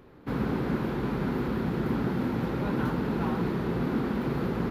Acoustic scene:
subway